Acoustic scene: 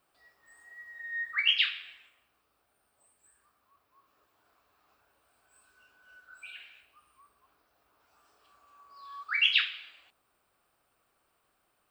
park